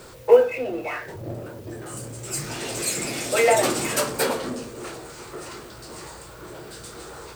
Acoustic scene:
elevator